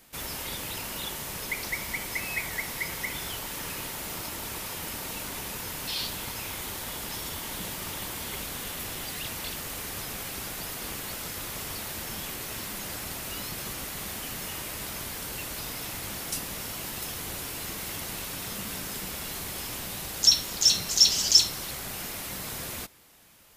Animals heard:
Slate-colored Boubou, Tawny-flanked Prinia